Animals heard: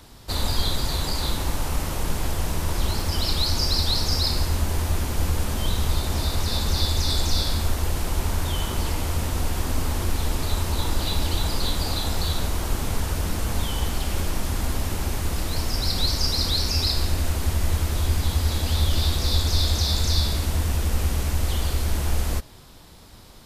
Blue-headed Vireo, Common Yellowthroat, Ovenbird